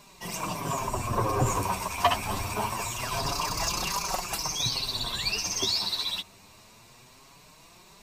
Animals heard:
Hunter's Cisticola